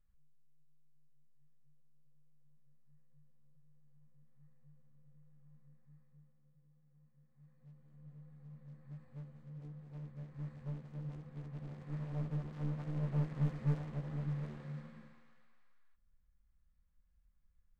Horror Tension Reverse
Cinematic horror sound
Cinematic, haunted, horror, scary, sinister, sound, thrill